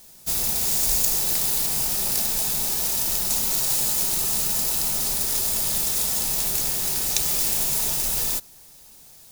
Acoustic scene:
restaurant